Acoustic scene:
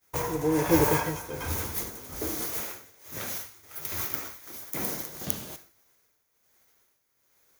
elevator